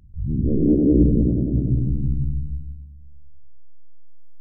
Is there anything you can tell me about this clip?
Low pitched "alien moan," FM synth with sweeping vocal formant filtering, vibrato. (MIDI 36) The "vibramoan" sounds can be used with a sampling synth.
alien, formant, horror, instrument, sci-fi, sound-effect, synth